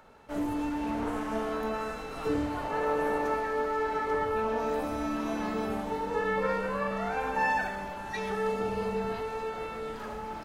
audience-orchestra-warmup
Orchestra warming up and crowd noise before a high school musical
ambient, talking, highschool, concert, crowd, musical, audience, warmup, tuning, orchestra, people